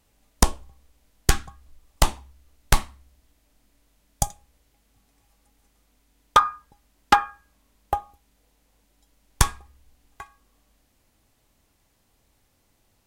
MR Pan and Pots
Several hits on pans and pots with spoons, fingers, hand, head and on each other.
Nice for percussions.
kitchen, pan, pot, spoon